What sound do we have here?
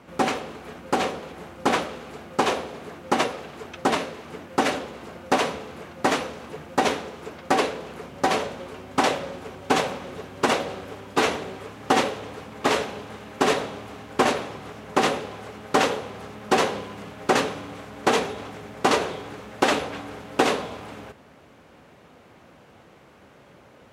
Recorded at York University UK using Edirol R4 recorder and Rode NT4 mic. Edited in Wavelab with L1 Ultramaximizer dither added.
Bang!
construction, field-recording, machinery, piledriver